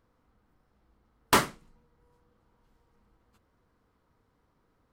balloon pop 01
balloon, bang, explode, pin, pop